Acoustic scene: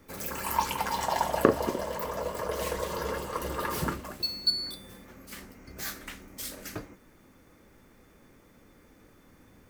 kitchen